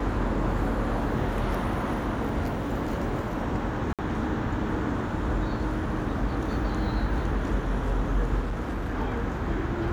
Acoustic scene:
street